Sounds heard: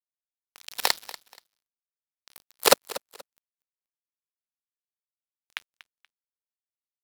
crack